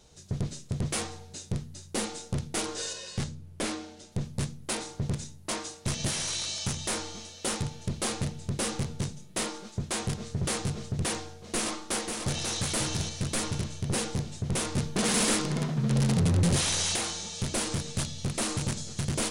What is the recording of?
Drums recorded a long time ago with I don't know what kind of crap mic.